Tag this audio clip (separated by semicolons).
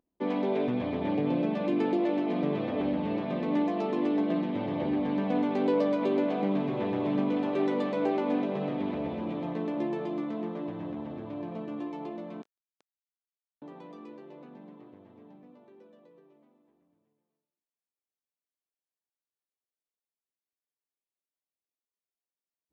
arpeggiator; ascending; bass; build-up; cinema; cinematic; climactic; climax; credits; crescendo; decelerating; descending; end; film; finale; happy; melancholic; movie; outro; repetition; reveal; sad; sequence; slow; sound; strings; synth; tension; trailer; transition